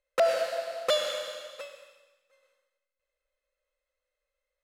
Blip Random: C2 note, random short blip sounds from Synplant. Sampled into Ableton as atonal as possible with a bit of effects, compression using PSP Compressor2 and PSP Warmer. Random seeds in Synplant, and very little other effects used. Crazy sounds is what I do.
110, acid, blip, bounce, bpm, club, dance, dark, effect, electro, electronic, glitch, glitch-hop, hardcore, house, lead, noise, porn-core, processed, random, rave, resonance, sci-fi, sound, synth, synthesizer, techno, trance